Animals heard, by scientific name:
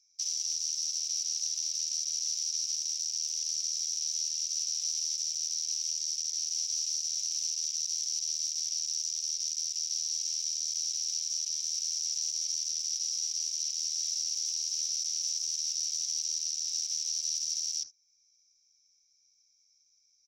Boana albopunctata